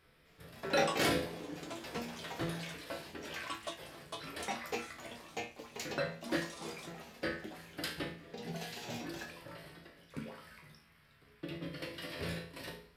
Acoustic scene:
kitchen